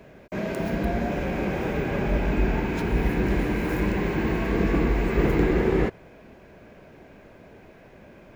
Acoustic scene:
subway